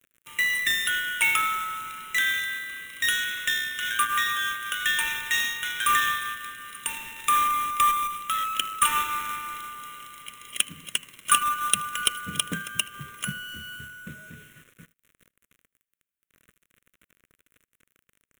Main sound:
bell